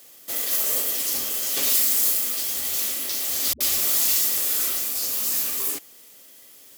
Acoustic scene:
restroom